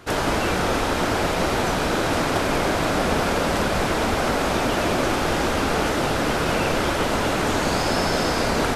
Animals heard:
Olivaceous Woodcreeper